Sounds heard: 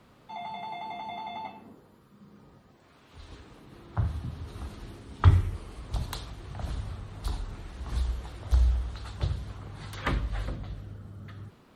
bell ringing, door open close, footsteps